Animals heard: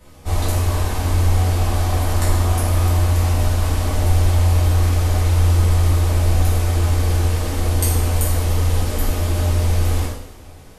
Canada Goose